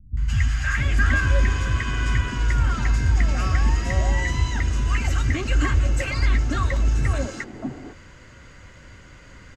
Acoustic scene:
car